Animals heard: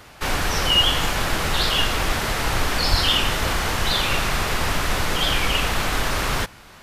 Red-eyed Vireo